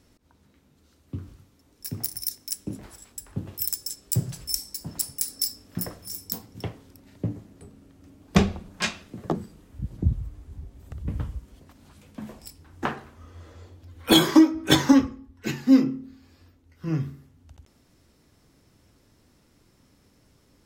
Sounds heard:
door open close, footsteps, keychain